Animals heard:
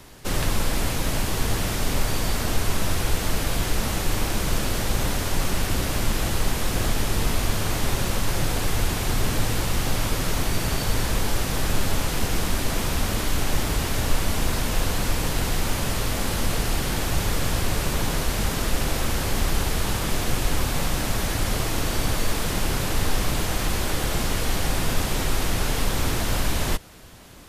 Black-throated Green Warbler